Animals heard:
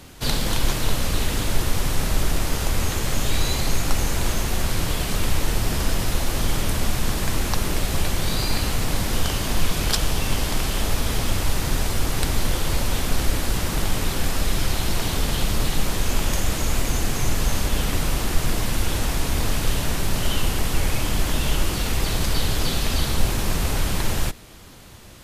American Robin, Black-and-white Warbler, Hermit Thrush, Ovenbird